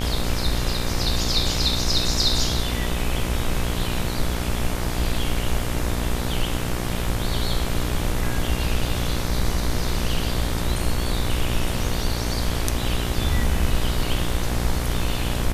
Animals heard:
Chestnut-sided Warbler, Eastern Wood pewee, Ovenbird, Red-eyed Vireo, Wood Thrush